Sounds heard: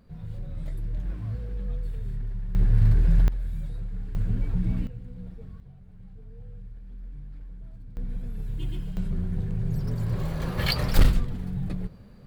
vehicle